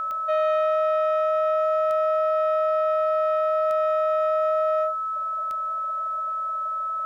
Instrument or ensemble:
french horn